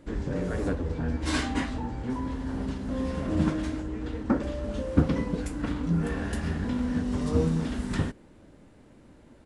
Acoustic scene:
restaurant